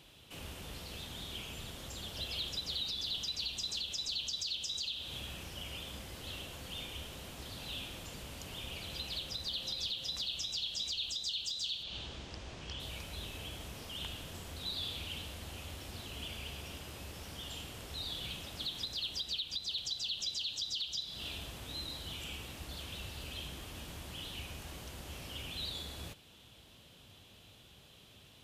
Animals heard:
Blackburnian Warbler, Blue-headed Vireo, Eastern Wood pewee, Ovenbird, Red-eyed Vireo